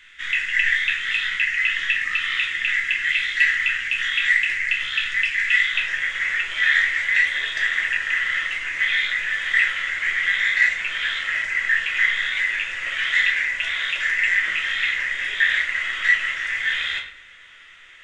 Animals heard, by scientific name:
Boana bischoffi, Leptodactylus latrans, Scinax perereca, Sphaenorhynchus surdus